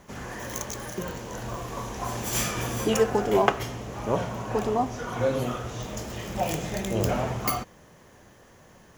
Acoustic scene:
restaurant